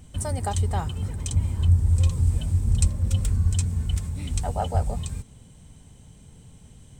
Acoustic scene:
car